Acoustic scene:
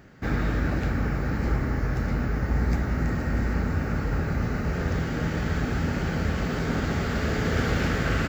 street